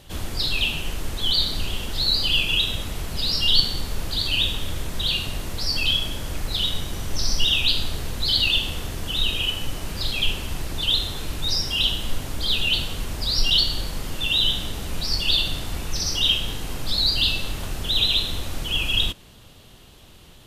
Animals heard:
Red-eyed Vireo